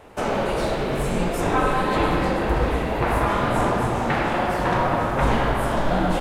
UCL Flaxman Gallery
Field recording in the refurbished Flaxman Gallery. Recorded 29 November, 2012 in stereo on Zoom H4N.